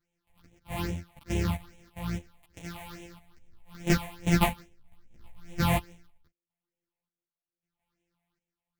AS060822 Shame
voice of user AS060822